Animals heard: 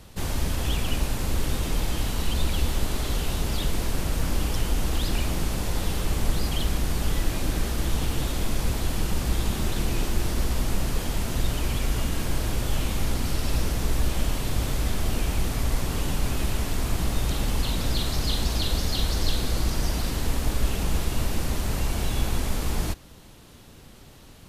Black-throated Blue Warbler, Ovenbird, Red-eyed Vireo